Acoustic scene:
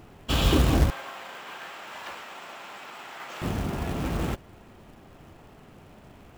subway